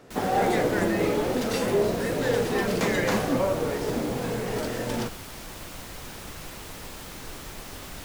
Wedding Cutting the Cake Utensils on Glasses
This was recorded at a wedding and celebration party afterward. Utensils hitting on glass and the cheer. Several hundred people talking in a very large room. The one is of with the cutting of the cake. It should be random enough to be used for most any situation where one needs ambient crowd noise. This was recorded directly from the on board mic of a full hd camera that uses Acvhd. What you are listening to was rendered off at 48hz and 16 bits.
talking, crowd, people, noise